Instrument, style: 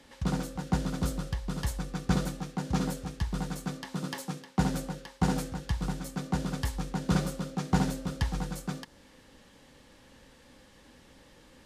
drum kit, latin